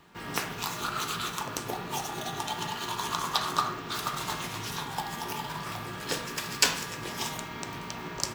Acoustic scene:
restroom